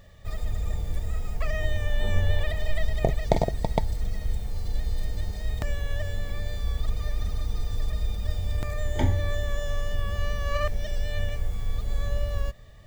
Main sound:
mosquito